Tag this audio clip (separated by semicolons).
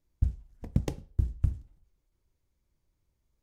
0; boxes; egoless; natural; sounds; stomping; vol